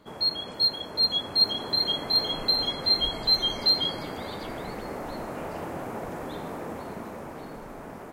what midnight sounds like
Spring night with brids chirping in the forrest and a waterfall in the background. A little loud on the recording.
birds, night, Spring, waterfall